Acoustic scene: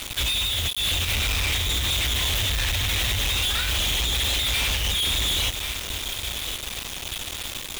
crowded indoor